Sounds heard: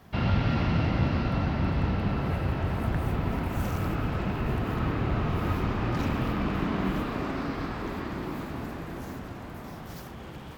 fixed-wing aircraft and airplane, aircraft, vehicle